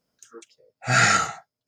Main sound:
sigh